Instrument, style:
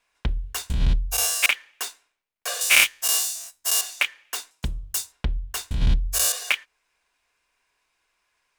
drum kit, funk